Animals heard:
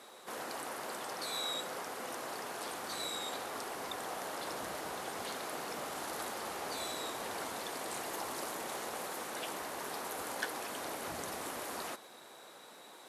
Common Grackle